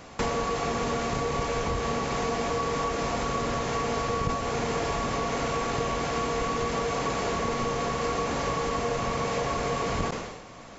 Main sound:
fan